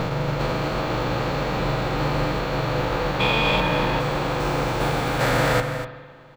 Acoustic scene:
elevator